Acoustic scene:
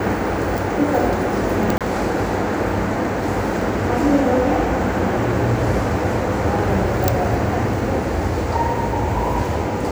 subway station